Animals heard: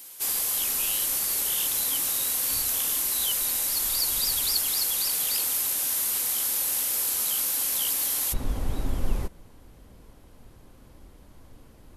Eurasian Skylark, Hawaii Amakihi